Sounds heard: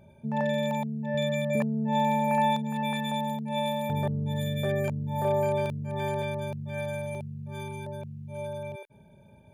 piano, keyboard (musical), musical instrument, music